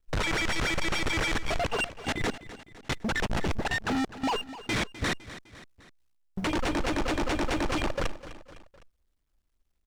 Is This All This Does
experimental, glitch, rythmic-distortion, bending, core, circuit-bent, coleco